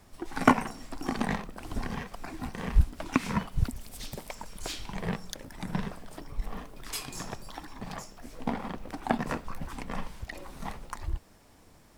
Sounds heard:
livestock and farm animals and working animals, animal